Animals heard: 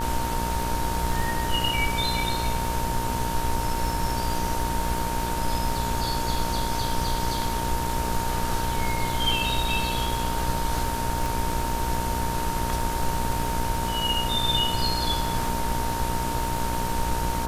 Black-throated Green Warbler, Hermit Thrush, Ovenbird